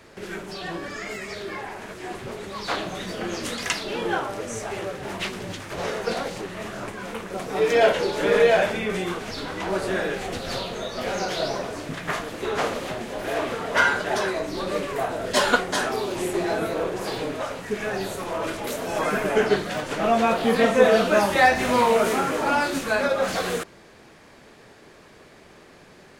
market ext covered meat butchers voices arabic birds Casablanca, Morocco MS
arabic, market